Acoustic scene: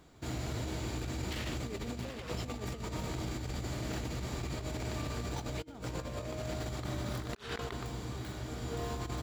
cafe